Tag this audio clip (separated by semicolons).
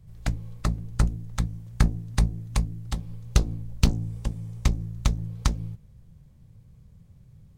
Band; Exercise; Plucking